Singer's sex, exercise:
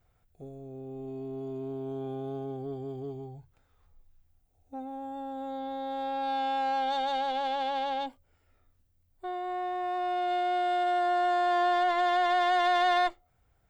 male, long tones